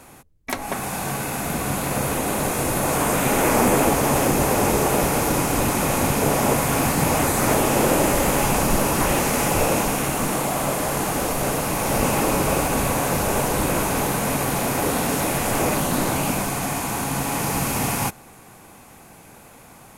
Sound of a hand dryer.